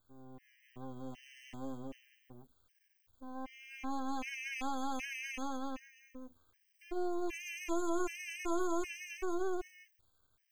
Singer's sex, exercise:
male, long tones